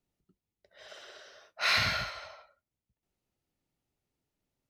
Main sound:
sigh